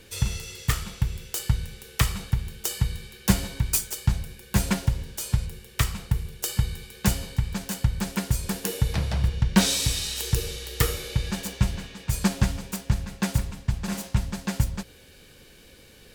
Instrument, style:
drum kit, latin